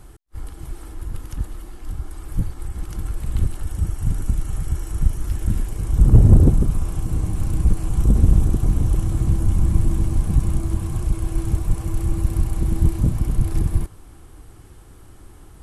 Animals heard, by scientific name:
Neotibicen canicularis